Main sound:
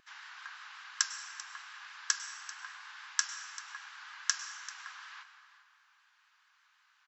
valve